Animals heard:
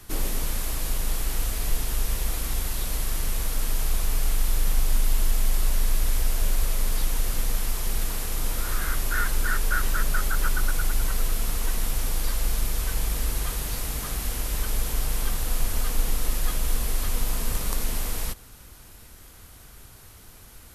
Erckel's Francolin, Hawaii Amakihi